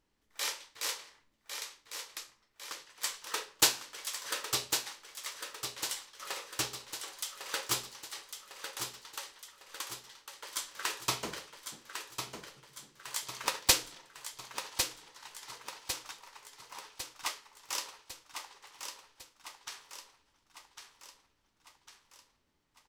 NERF Gun Toy
Shooting a nerf gun (Nerf N-Strike Maverick REV-6), most of the shots fail. Then spinning the plastic barrel.
Recorded with Zoom H2. Edited with Audacity.
playing, fail